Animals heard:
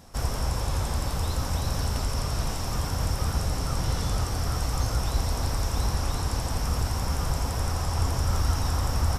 American Crow